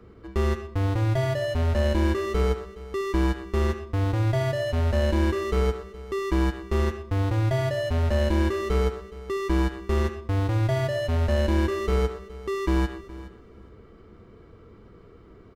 Sequence - 8 bit music loop
A short 8 bit music loop.
8bit, loop, music